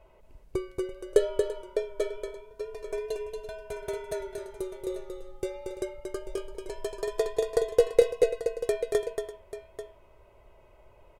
While washing up my kitchen objects I discovered this interesting effect I've been always smiling at. Put some water into a boiling pan and move it while u tickle it with some hard object.
So funny.